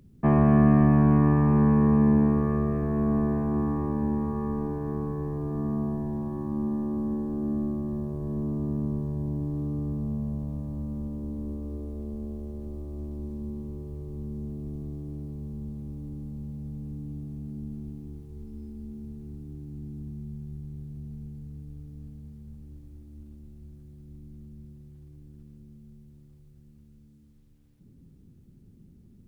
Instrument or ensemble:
grand piano